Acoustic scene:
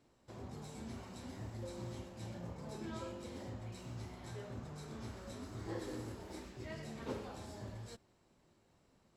cafe